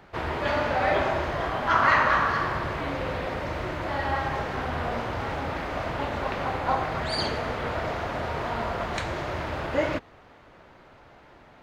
importanne hotel ambience dubrovnik 050516
05.05.2016: recorded at around 18.00 p.m. in Dubrovnik/Lapad district (Croatia). The ambience in front of Importanne Hotel on Cardinala Sepinca street: sounds of birds, voices of tourists.
hotel, Lapad, birds, fieldrecording, tourists, ambience, Croatia, voices